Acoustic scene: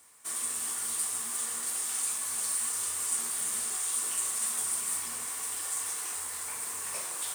restroom